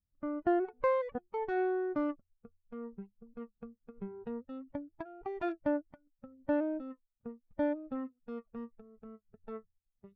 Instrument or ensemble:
acoustic guitar